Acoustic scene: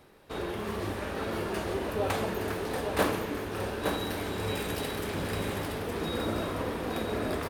subway station